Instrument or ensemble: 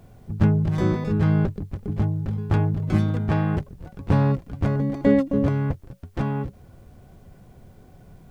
acoustic guitar